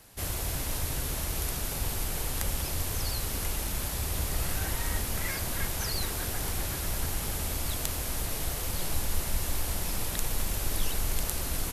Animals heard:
Erckel's Francolin, Eurasian Skylark, Warbling White-eye